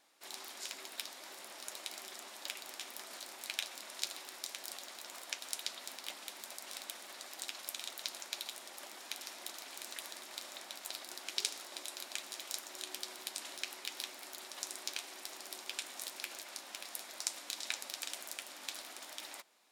AMB M City Rain Courtyard
This is rain falling in the courtyard of my apartment building.
Recorded with: AT 4073a, Sound Devices 702t
city, splash, splatter, water